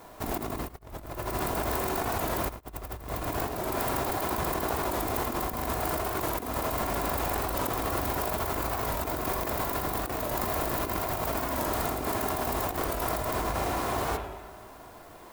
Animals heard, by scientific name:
Stenobothrus rubicundulus